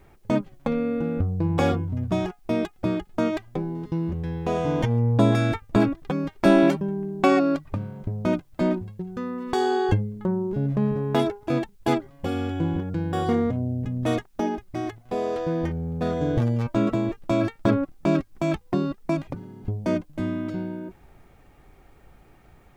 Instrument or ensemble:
acoustic guitar